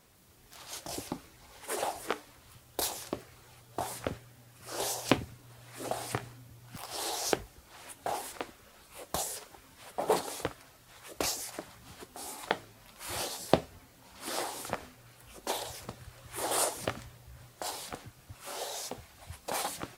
Footsteps, slippers dragging on tile
Slippers dragging on bathroom tile
bathroom, drag, slippers